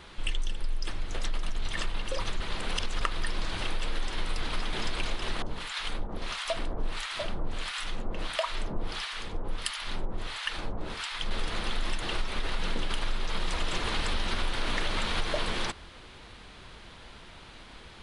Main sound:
rain